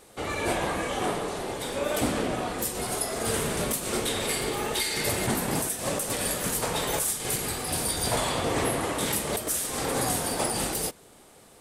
Play Center/Joypark Field Recording at Shopping Mall
The sound of the Play Center inside a shopping mall in Istanbul, Turkey.
You can hear sounds like bowling, people, air hockey.
I recorded this sound with my mobile phone.
You can use this sound any way you want.
air-hockey, airhockey, ambience, ambient, basketball, bowling, children, field, field-recording, gamecenter, joypark, kids, mall, people, play, playcenter, recording